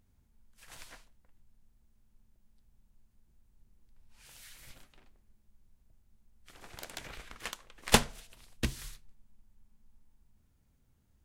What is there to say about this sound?
Various paper and hand hitting wooden desk sounds.
desk, hand, hit, paper, slam, thud